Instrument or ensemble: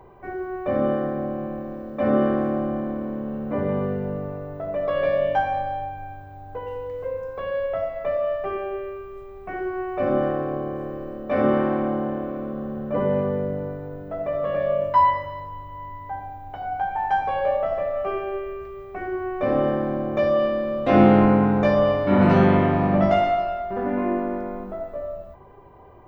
solo piano